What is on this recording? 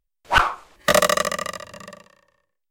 I made this arrow strike sound using a horse whip and a school ruler. Edirol R09 HR with homemade Primo em172 capsule microphone.